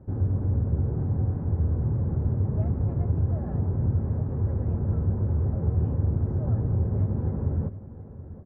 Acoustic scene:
car